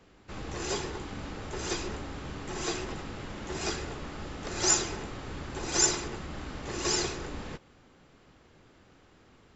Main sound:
slide rail